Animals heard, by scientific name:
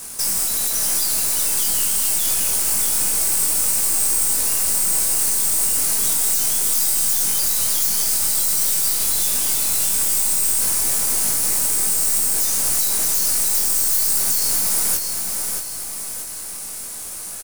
Pteronemobius heydenii